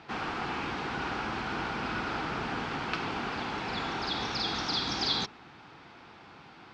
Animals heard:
American Crow, Ovenbird